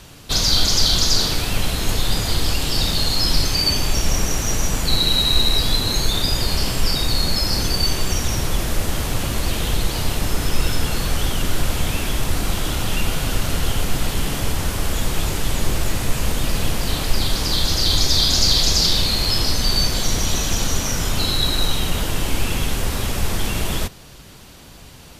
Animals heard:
Black-and-white Warbler, Black-throated Green Warbler, Ovenbird, Red-eyed Vireo, Winter Wren